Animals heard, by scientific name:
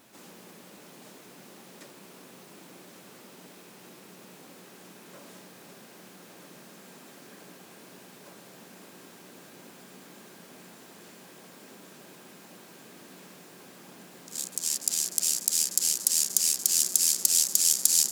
Chorthippus mollis